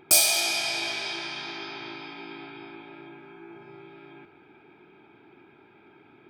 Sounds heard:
crash cymbal, cymbal, percussion, musical instrument, music